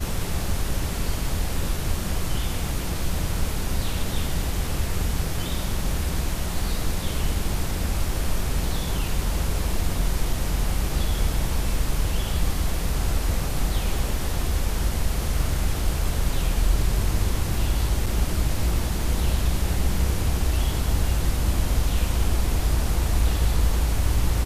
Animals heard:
Blue-headed Vireo